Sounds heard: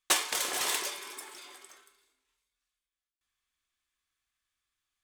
crushing